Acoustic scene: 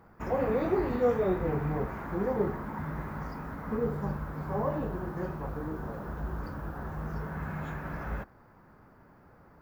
residential area